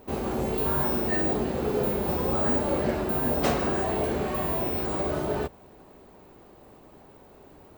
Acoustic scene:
cafe